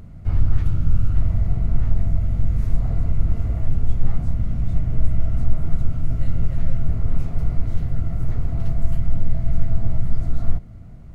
Train ambience
Train pulls up from a station and drives to the next station. On the background you hear people speak. When the train arrives at the next stop you hear a few announcements in Dutch and the train slowing down. Door opens and people walk in and out. People cough, talk loudly for a second and the train goes to the next stop.